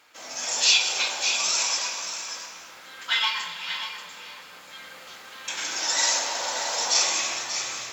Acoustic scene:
elevator